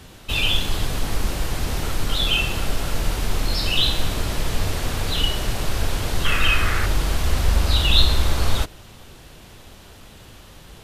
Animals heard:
Red-eyed Vireo